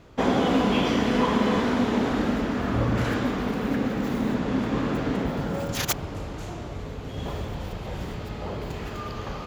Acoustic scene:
subway station